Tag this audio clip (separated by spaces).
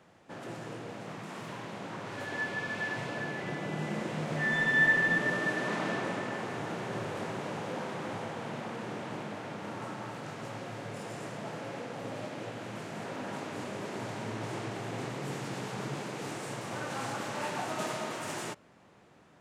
ambience echo garage people rattle reverb shopping shopping-cart wheels